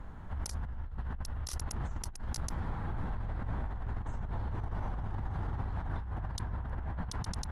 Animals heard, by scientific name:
Magicicada septendecula